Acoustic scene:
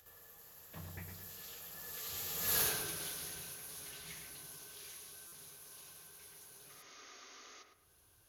restroom